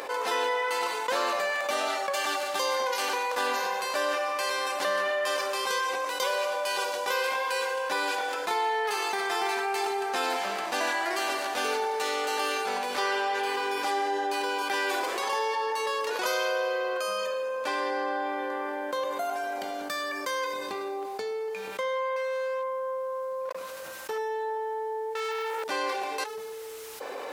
Positive tune - two guitars
Positive guitar tune - two guitars.
acoustic, atmospheric, experimental, guitar, music, tune